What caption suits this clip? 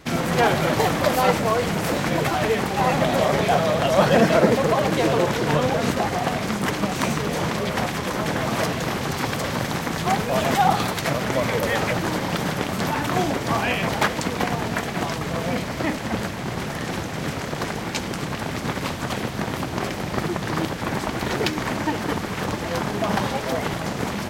Helsinki City Maraton 2015. Juoksijoita ohi jatkuvana massana, ryhmiä. Askeleita, juoksuaskeleita, puhetta. Muovisia vesimukeja pudotetaan maahan.
Äänitetty / Rec: Zoom H2, internal mic
Paikka/Place: Suomi / Finland / Helsinki
Aika/Date: 15.08.2015